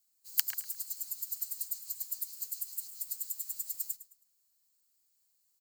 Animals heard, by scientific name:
Decticus albifrons